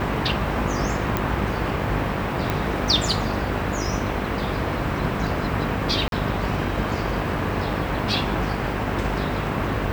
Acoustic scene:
park